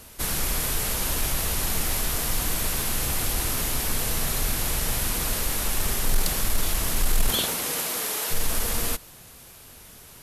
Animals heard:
Eurasian Skylark